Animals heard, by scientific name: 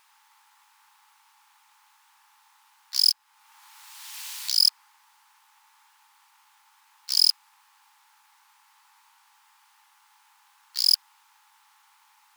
Gryllus assimilis